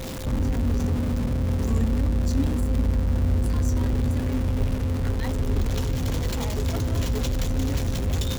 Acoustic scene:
bus